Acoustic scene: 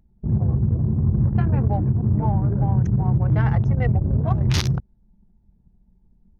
car